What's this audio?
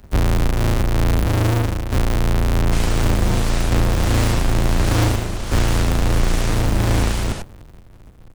Bass sci-fi sound, spaceship.
abstract, Bass, electric, future, fx, sci-fi, sfx, sound, sounddesign, soundeffect, spaceship